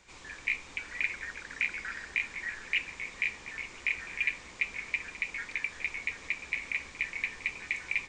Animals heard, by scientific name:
Boana bischoffi, Sphaenorhynchus surdus